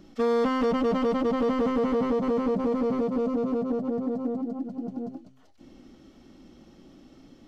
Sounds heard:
wind instrument and woodwind instrument, musical instrument, music